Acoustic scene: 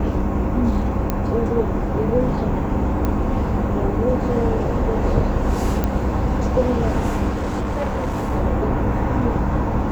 bus